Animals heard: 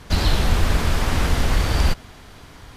Black-throated Green Warbler, Ovenbird